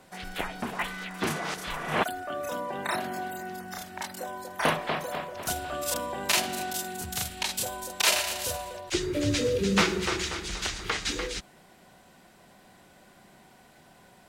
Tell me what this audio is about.
HIPHOP - DUB LOOP
LoFI Beat with different effects + piano Made on the MPC4000 & SP202
hiphop, lofi, triphop